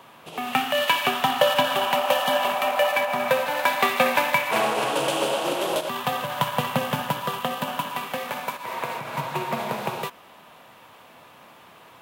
ARP Synth and Chords FX
chords, synth